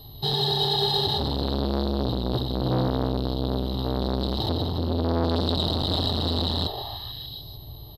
Boss DR 550 - MK2 1 (Digital Noise)
Hey, I am selling the Last Boss DR 550 I ever bent, they are pains in my ass. this was a two minute sample of Noisecore. just straight up F*cking noise from an old digital drum Beast. recorded in audacity. Enjoy....
- Kat
machine, k-a-t, sample, noise, bent, school, from, old, circuit, synth, ever, drum, last, boss